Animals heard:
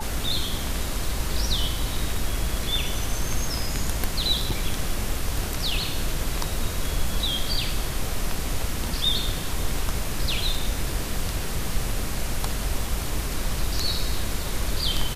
Black-throated Green Warbler, Blue-headed Vireo